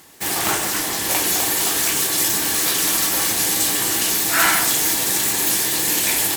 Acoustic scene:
restroom